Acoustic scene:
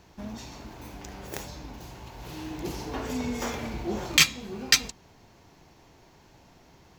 restaurant